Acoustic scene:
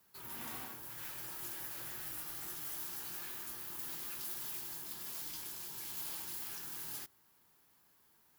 restroom